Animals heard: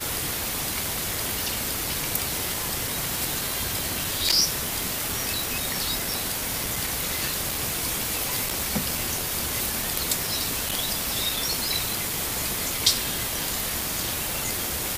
Baglafecht Weaver